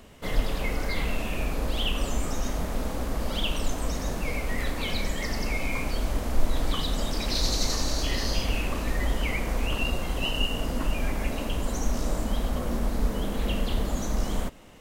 birds are singing 016
Singing birds in the spring forest.
birds, birdsong, forest, nature, singing, spring